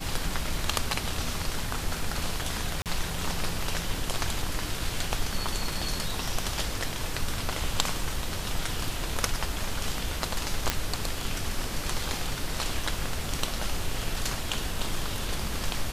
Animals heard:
Black-throated Green Warbler